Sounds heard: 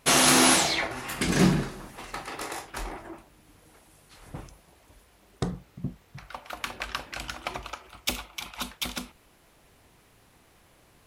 keyboard typing, vacuum cleaner